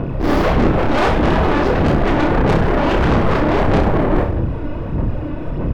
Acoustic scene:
car